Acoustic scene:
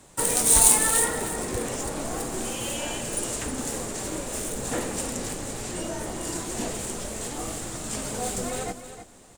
crowded indoor